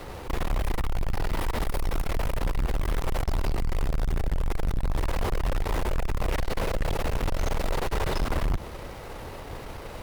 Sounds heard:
bird vocalization and bird call and bird song, bird, wild animals, animal